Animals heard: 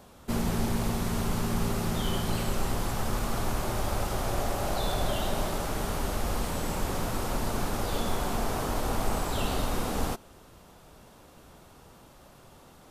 Blue-headed Vireo